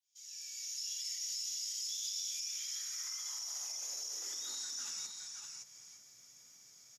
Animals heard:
Hauxwell's Thrush, Piratic Flycatcher, Thrush-like Wren